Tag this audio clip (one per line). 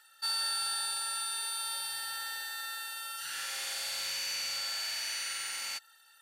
unpleasant
high
horror
sharp
nasty
tone
eerie
creepy